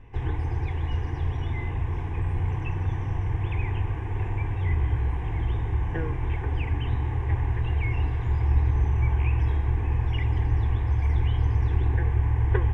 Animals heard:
Common Yellowthroat, Gray Catbird, Song Sparrow